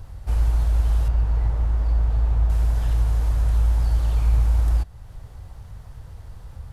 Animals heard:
Red-eyed Vireo